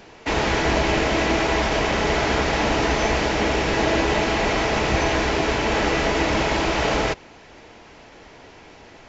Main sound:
fan